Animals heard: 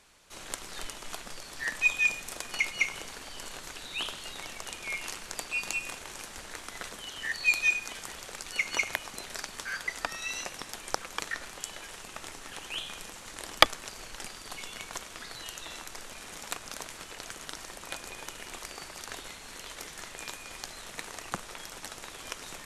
Iiwi